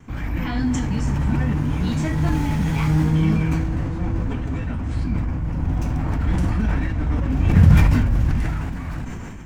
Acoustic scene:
bus